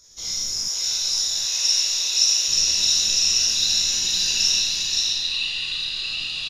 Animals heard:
Bluish-fronted Jacamar, Dusky-capped Greenlet, Wing-barred Piprites